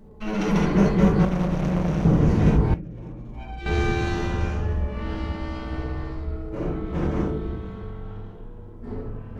Large metal gate squeaks rattles and bangs.